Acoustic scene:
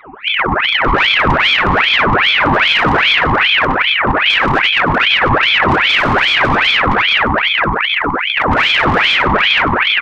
park